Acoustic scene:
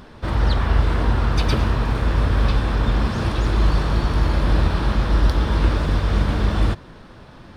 residential area